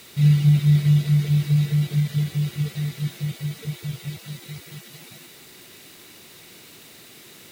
Dist Chr A&D 5th fret
A (5th) string 5th fret, and the D (4th) string 5th fret. Down strum.
chords, distorted, distorted-guitar, distortion, guitar, guitar-chords, rhythm, rhythm-guitar